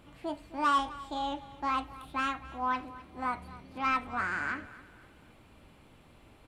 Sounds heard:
speech, human voice